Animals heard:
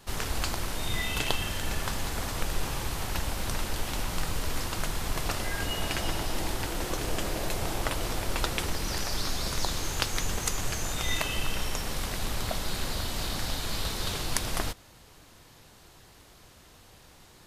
Black-and-white Warbler, Chestnut-sided Warbler, Ovenbird, Wood Thrush